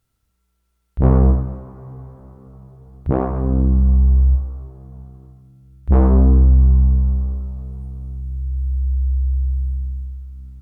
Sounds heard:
keyboard (musical), musical instrument, music